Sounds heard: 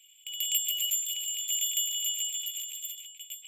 bell